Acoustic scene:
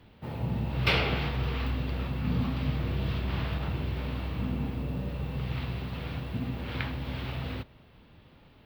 elevator